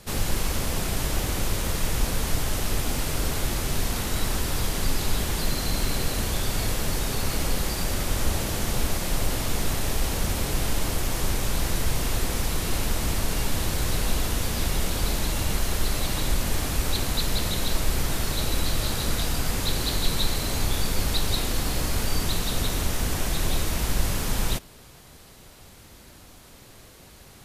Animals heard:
Red Crossbill, Winter Wren